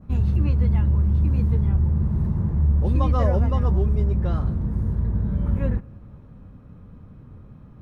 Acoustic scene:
car